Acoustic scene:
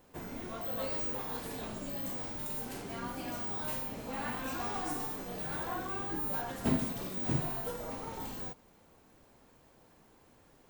cafe